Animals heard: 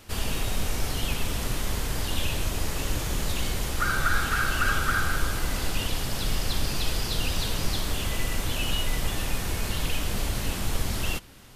American Crow, Chipping Sparrow, Hermit Thrush, Ovenbird, Red-eyed Vireo